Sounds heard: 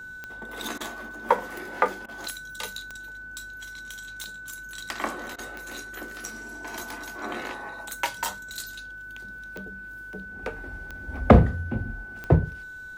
keychain, wardrobe drawer open close